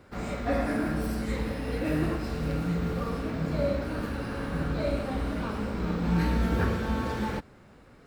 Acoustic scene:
cafe